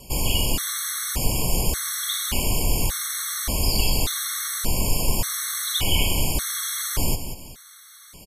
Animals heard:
Red-eyed Vireo